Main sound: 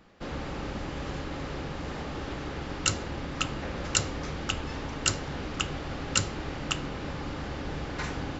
valve